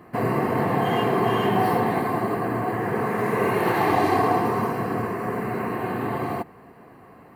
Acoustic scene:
street